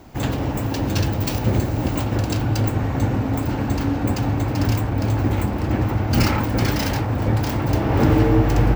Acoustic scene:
bus